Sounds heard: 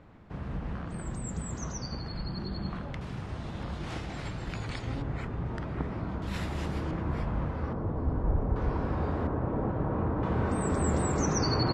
chirp and tweet, bird, wild animals, animal, bird vocalization and bird call and bird song